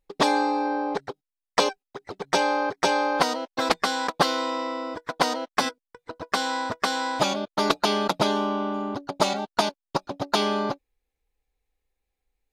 Song1 GUITAR Fa 4:4 120bpms
Chord, Guitar, rythm